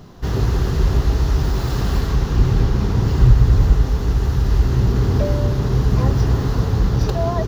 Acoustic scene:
car